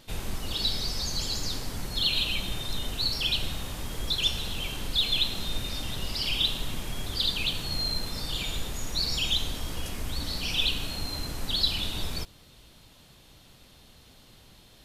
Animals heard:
Black-capped Chickadee, Blackburnian Warbler, Chestnut-sided Warbler, Red-eyed Vireo